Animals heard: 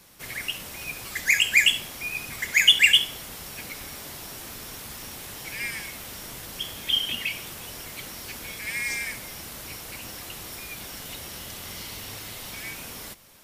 Common Bulbul, White-bellied Go-away-bird, White-browed Robin-Chat